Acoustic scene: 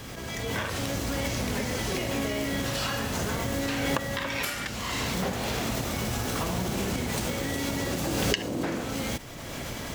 restaurant